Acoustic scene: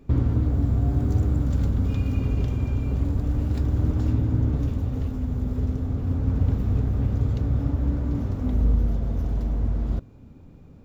bus